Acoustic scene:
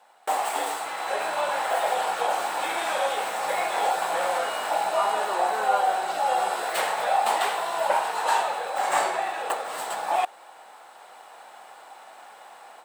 restaurant